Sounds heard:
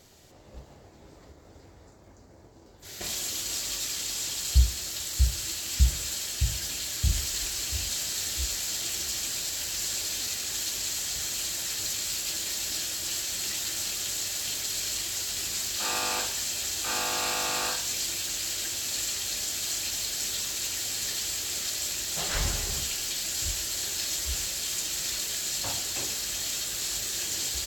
bell ringing, door open close, footsteps, running water